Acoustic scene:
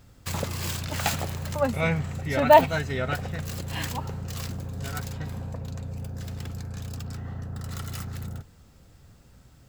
car